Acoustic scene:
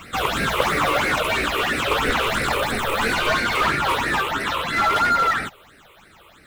park